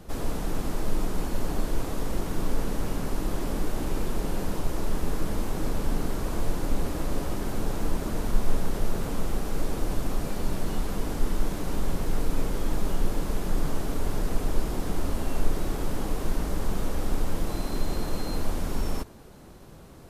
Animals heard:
Hermit Thrush, White-throated Sparrow